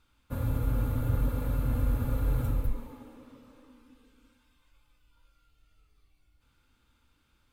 Oil burner shutdown
Shutdown of an oil burner used in central heating systems.